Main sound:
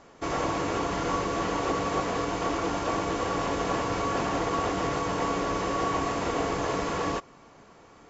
pump